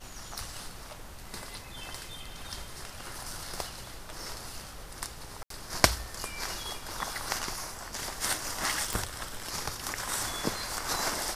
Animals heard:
American Redstart, Hermit Thrush